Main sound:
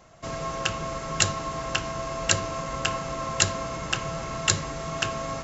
valve